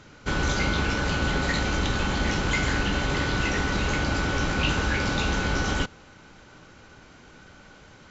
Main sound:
pump